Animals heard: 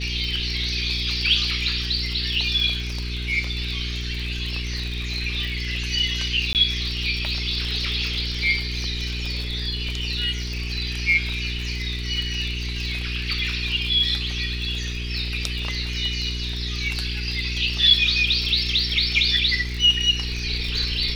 Hawaii Amakihi, Hawaii Creeper, Iiwi, Omao, Red-billed Leiothrix, Warbling White-eye